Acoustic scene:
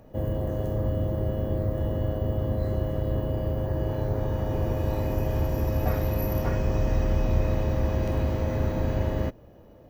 bus